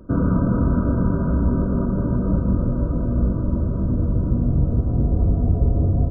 Dark Emptiness 022
ambient, atmo, atmosphere, cinematic, creepy, dark, deep, drone, effects, experimental, film, flims, game, oscuro, pad, sound, soundscapes, tenebroso